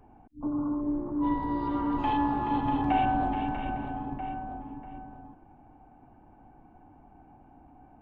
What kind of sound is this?
high pitched metal gate sound played in 4 notes.
horror atmosphere.
dark, spooky, horror, halloween, psy, ambient, intro, scary, creepy